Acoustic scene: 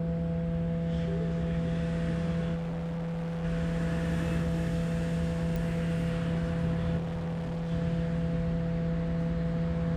bus